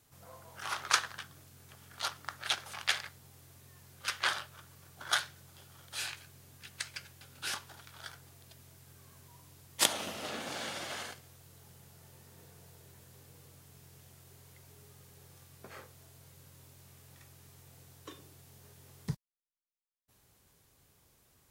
Matches / Cerillos
lighting a match